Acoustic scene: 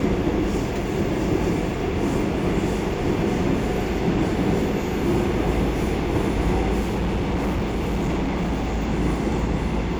subway